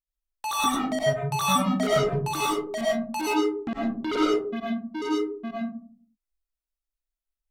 1sujkowski cim2010
In this song, i've began with some sound generated with the software audacity with a square signal that i've sliced into several parts. Next, I have changed the scale for some of them in order to get a sound like an 8-bit music (chiptune).
8bit, chiptune